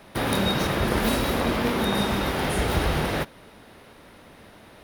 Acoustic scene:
subway station